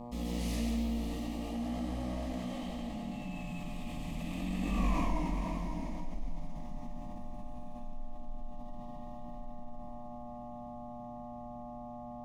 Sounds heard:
engine